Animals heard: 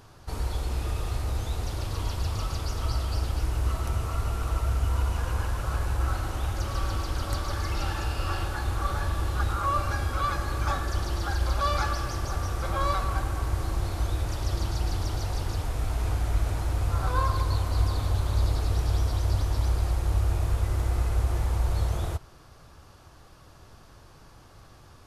American Goldfinch, Canada Goose, Red-winged Blackbird